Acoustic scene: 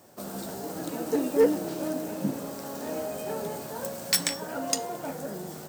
restaurant